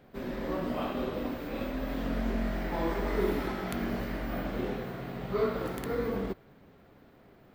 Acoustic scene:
elevator